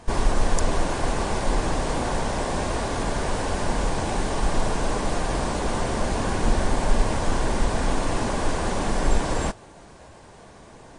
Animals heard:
Golden-crowned Kinglet